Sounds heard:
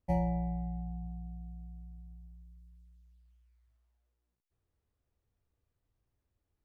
thump and thud